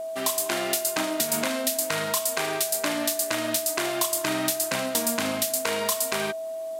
Pop Music
pop, Electric, Music, Sound